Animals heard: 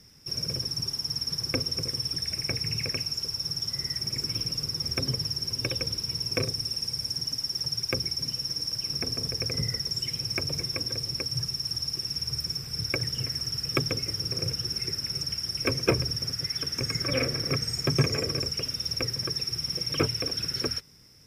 African Bare-eyed Thrush, Red-cheeked Cordonbleu